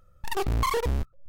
Character Talk Gibberish
This sound was generated in SFXR for your sound developing needs. When coming across a character, but you have no dialogue recorded, you could use this sound as an activation sound.